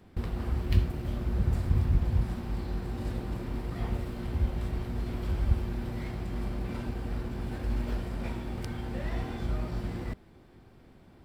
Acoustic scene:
residential area